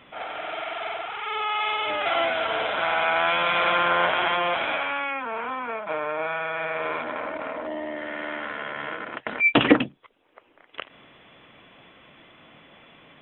door creak
A very long door-creak. Not a very good sound quality as being recorded with my cell phone.
close, lock